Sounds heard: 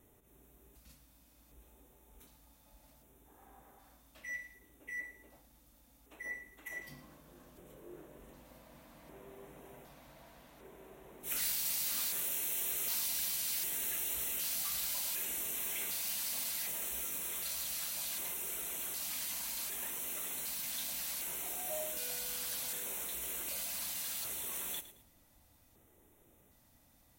bell ringing, microwave, running water